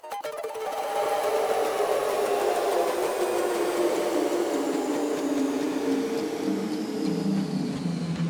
two short guitar riffs (nylon strings) assembled together at random, then tweaked in several ways (repeated, changed tempo, pan, volume) to give the appearance of something that was made carefully.